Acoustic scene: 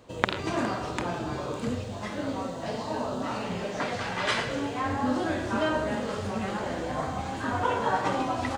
cafe